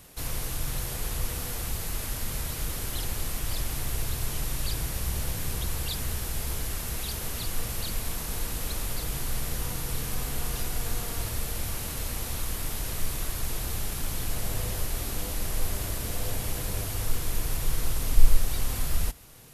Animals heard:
Hawaii Amakihi, House Finch